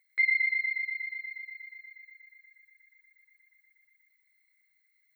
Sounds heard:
piano, keyboard (musical), musical instrument, music